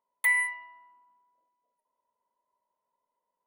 childs-toy cracktoy crank-toy metal musicbox toy
cracktoy, metal, musicbox, toy